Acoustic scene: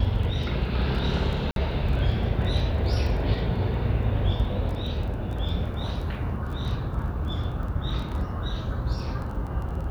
residential area